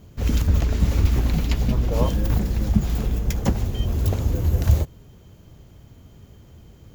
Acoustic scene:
bus